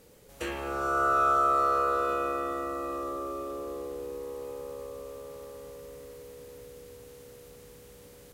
Tanpura note Low C sharp
Snippets from recordings of me playing the tanpura.
Tuned to C sharp, the notes from top to bottom are G sharp, A sharp, C sharp, Low C sharp.
In traditional Indian tuning the C sharp is the root note (first note in the scale) and referred to as Sa. The fifth note (G sharp in this scale) is referred to as Pa and the sixth note (A sharp) is Dha
The pack contains recordings of the more traditional Pa-sa-sa-sa type rythmns, as well as some experimenting with short bass lines, riffs and Slap Bass drones!
Before you say "A tanpura should not be played in such a way" please be comforted by the fact that this is not a traditional tanpura (and will never sound or be able to be played exactly like a traditional tanpura) It is part of the Swar Sangam, which combines the four drone strings of the tanpura with 15 harp strings. I am only playing the tanpura part in these recordings.
indian, bass, ethnic, tanbura, tanpura, swar-sangam, tanpuri